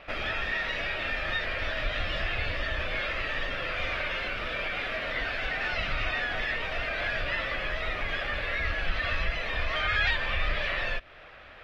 svalbard gnaalodden nearer 20060903
recorded below bird cliff Gnaalodden, Svalbard. Distance 50 meters. Primarily Kittiwakes. Marantz PMD 671. Sennheiser stereo handmic.
cliff, bird